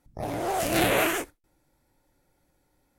One of many recordings of me zipping up my jacket in a soundproofed room.